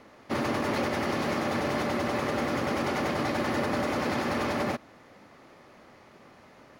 small motor boat in river hooghly of west bengal carrying passenger and other things.